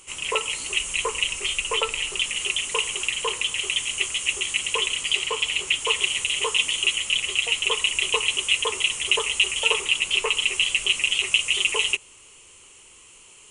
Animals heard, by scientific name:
Boana faber, Dendropsophus minutus, Sphaenorhynchus surdus